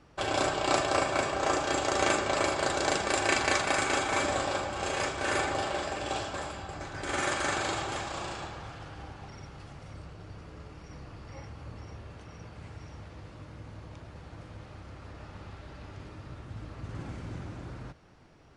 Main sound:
jackhammer